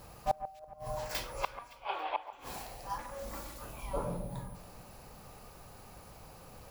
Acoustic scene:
elevator